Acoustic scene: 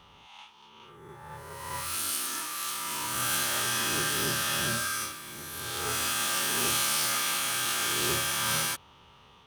restroom